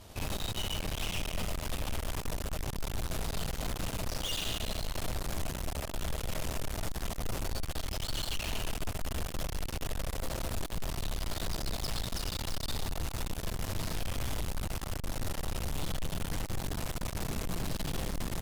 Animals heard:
Hermit Thrush, Ovenbird, Red-eyed Vireo